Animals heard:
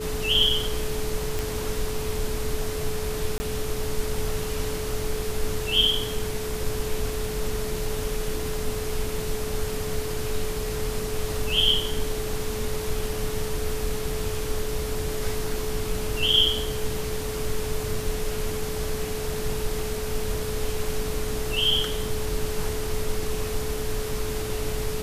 Veery